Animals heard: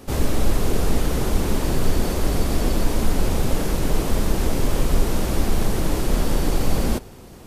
Dark-eyed Junco